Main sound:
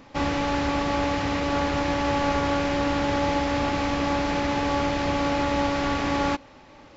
fan